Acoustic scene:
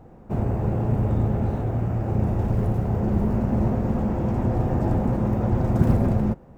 bus